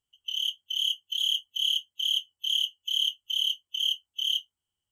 Wasn't going to happen at first, but God blessed me with getting to record crickets fairly close to my Samson C03U microphone. By the way, they were in the basement of my house.